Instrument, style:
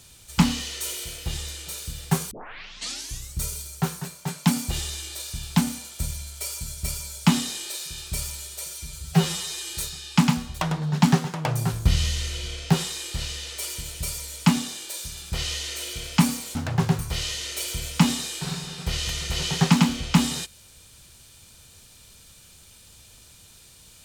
drum kit, hiphop